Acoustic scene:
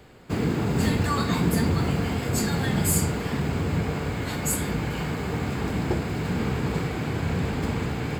subway